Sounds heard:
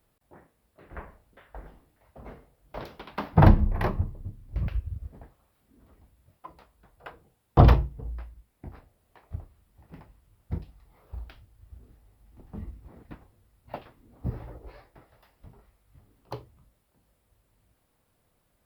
door open close, footsteps, light switch